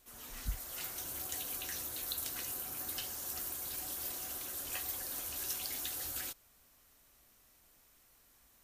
lugnie charlotte 2016 2017 RunOff
This sound represents the sound runoff. We can hear water flowing, with repercussions of the water that creates a small puddle.
Runoff, Water, Puddle